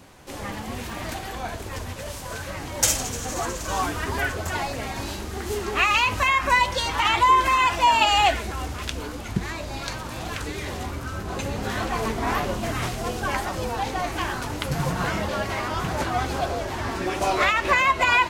Thailand Bangkok side street market walla voices +vendor shouting periodically close WARNING LOUD, and distant traffic